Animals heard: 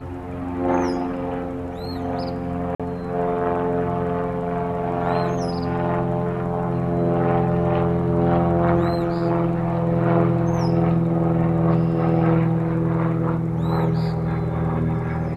Black-capped Chickadee, Eastern Phoebe, Red-winged Blackbird